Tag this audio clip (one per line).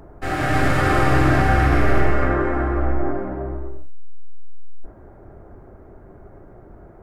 granular
pad
choir
background
processed